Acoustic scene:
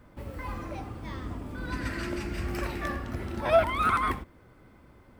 park